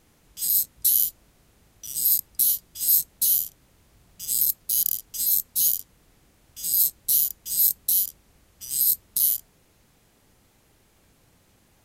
Office staple remover raw sample (zoom h2n)
Sound produced by common office staple remover captured raw with Zoom H2n.
mechanical, pivot, spring, staple, staple-remover